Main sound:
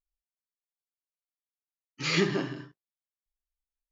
laughter